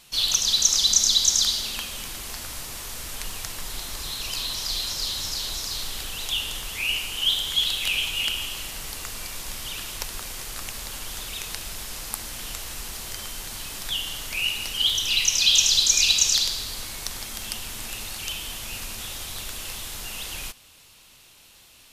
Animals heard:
Ovenbird, Red-eyed Vireo, Scarlet Tanager